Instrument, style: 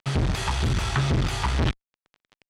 drum kit, jazz